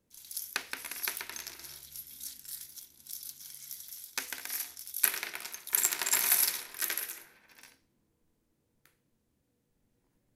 raw recording of goofing around with pins on a wooden desk